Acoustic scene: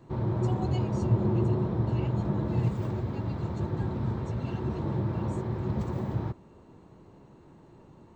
car